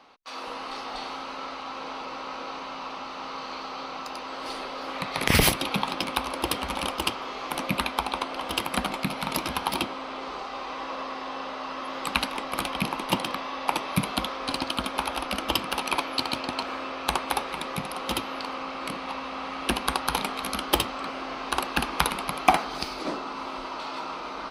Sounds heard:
keyboard typing, vacuum cleaner